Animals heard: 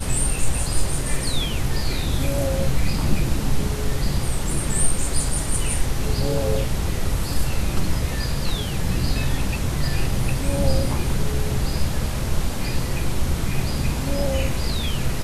Chestnut-capped Brushfinch, Rufous-collared Sparrow, unidentified bird